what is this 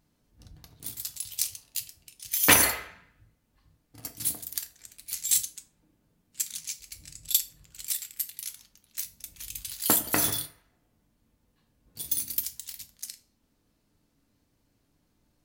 Keys in hands and on table
Sound of keys throwing on the table and taking.
chair, clang, cling, hit, holz, impact, iron, key, keychain, keyring, keys, metal, metall, metallic, percussion, rattle, schl, ssel, steel, stuhl, table, ting, tisch, wood, wooden